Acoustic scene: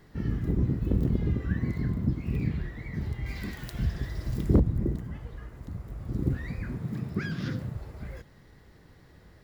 residential area